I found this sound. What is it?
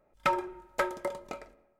Me dropping a wooden batten on my driveway at various heights. I did it around 21:30 so there would be no traffic or bird noises etc. Nice clean sound.
If not, that's fine 😊
The more the merrier. Thanks